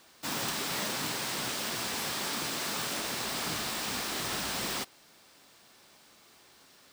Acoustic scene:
park